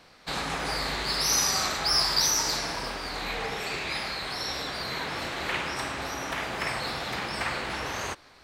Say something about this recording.
20060413.swifts.traffic
swifts screeching on a background of streetnoise and traffic /chillidos de vencejos sobre un fondo de ruido de calle y trafico
traffic, ear-to-the-earth, swifts, field-recording, birds, city, streetnoise